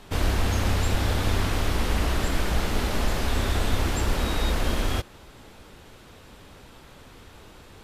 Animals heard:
Black-capped Chickadee